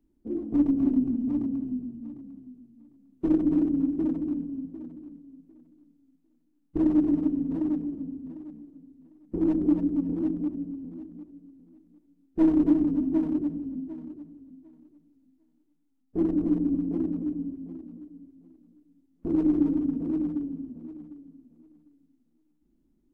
HV-bruit-primordiale
Sound that couldn't be heard just before The Big Bang.
Made with Nlog PolySynth, recorded with Audio HiJack, edited with WavePad, all on a Mac Pro.
sfx, fx, effect, strange, freaky